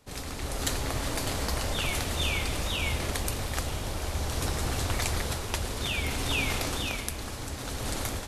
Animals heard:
Tufted Titmouse